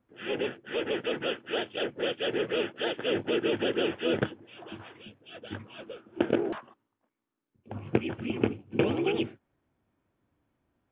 I'm not a DJ but i scratched a record on a stereo